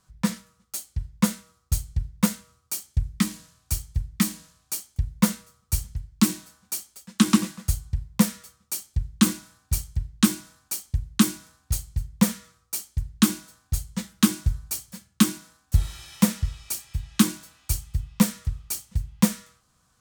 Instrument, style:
drum kit, rock